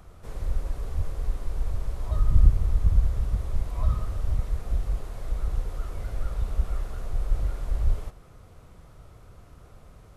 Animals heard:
American Crow, Canada Goose